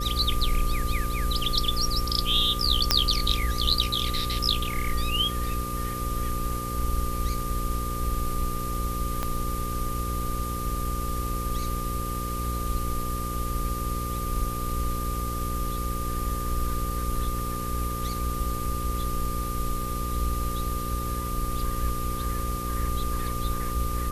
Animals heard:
Erckel's Francolin, Eurasian Skylark, Hawaii Amakihi, House Finch